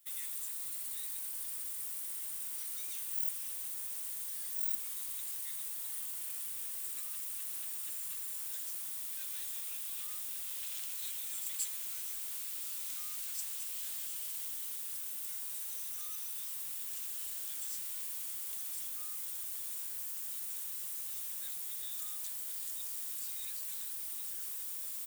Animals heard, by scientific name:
Rhacocleis germanica